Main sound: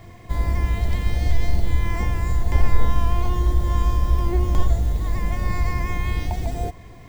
mosquito